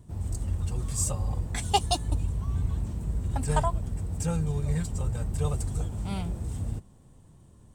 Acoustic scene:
car